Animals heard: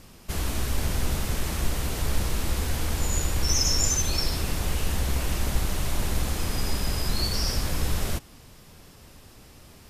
Black-throated Green Warbler, Brown Creeper, Scarlet Tanager